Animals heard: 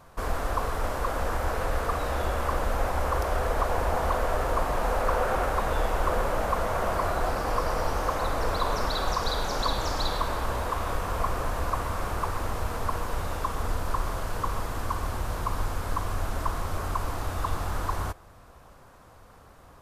Black-throated Blue Warbler, Eastern Chipmunk, Ovenbird